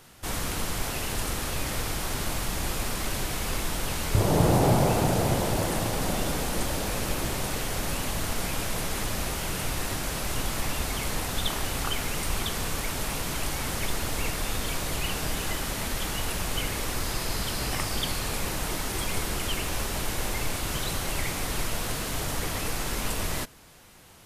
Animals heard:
Black-headed Grosbeak, Orange-crowned Warbler